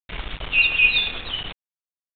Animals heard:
Iiwi